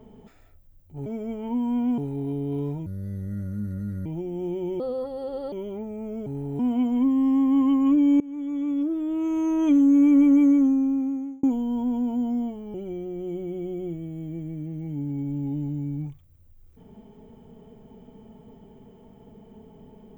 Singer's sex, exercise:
male, scales